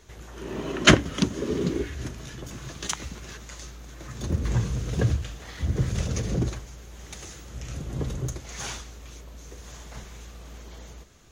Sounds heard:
wardrobe drawer open close